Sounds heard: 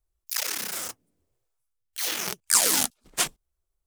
packing tape and duct tape, domestic sounds and home sounds